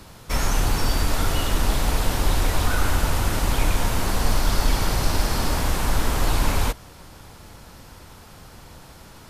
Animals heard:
American Crow, Brown Creeper, Chipping Sparrow